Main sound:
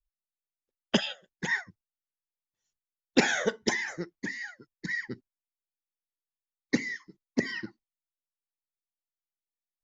cough